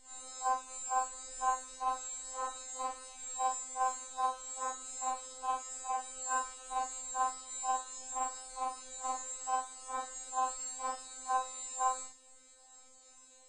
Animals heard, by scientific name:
Boana faber